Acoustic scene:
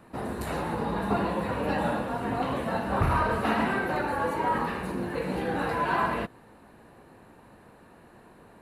cafe